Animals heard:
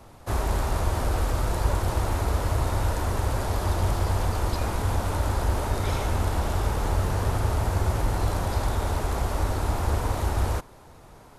Common Grackle